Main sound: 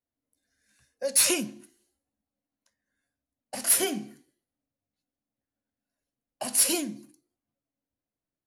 sneeze